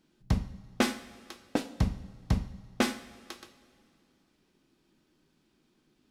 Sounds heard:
drum, drum kit, percussion, musical instrument, music